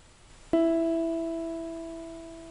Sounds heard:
piano, keyboard (musical), musical instrument, music